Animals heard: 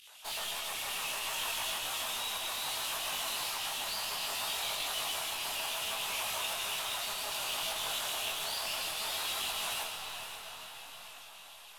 Eastern Wood-Pewee, Red-eyed Vireo, unidentified bird